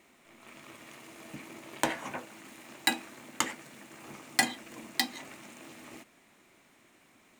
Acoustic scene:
kitchen